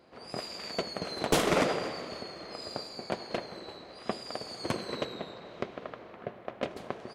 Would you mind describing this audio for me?
Recorded with the zoom recording device on New Year's Eve 01.01.2019 in Hessen / Germany. A firework in a small town.
movie, Rockets, film, cannon, suspense, atmosphere, horror, ambient, bangers, guns, soundscape, boom, dramatic, dark, ambience, shot, drone, background, firework, strikes, hollywood, blasts, mood, background-sound, New-Years-Eve, cinematic